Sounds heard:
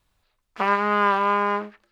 trumpet, brass instrument, musical instrument, music